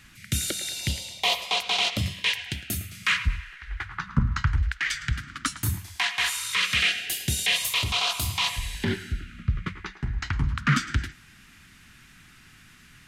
IjonTichy groover drum xp 1 dubreakfiller-rwrk
remix of "groover drum xp 1" added by IjonTichy (see remix link above)
some edits, accelerated, little touch of delay and reverb, phaser, gentle compression.
construction kit consist in 3 individual macro loops:
first - linear, second - syncopated, third - dubreak
beat, breakbeat, delay, dj, dnb, drum, drumandbass, dub, dubstep, effect, fill, filter, funky, groove, loop, percussive, processing, remix, reverb, rhythm, speed, syncopate